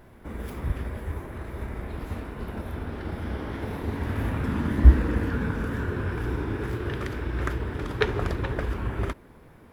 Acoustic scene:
residential area